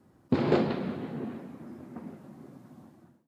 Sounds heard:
fireworks, explosion